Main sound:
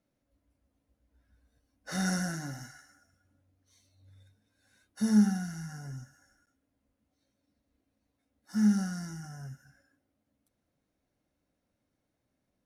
sigh